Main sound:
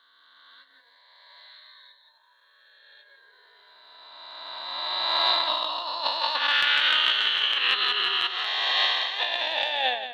laughter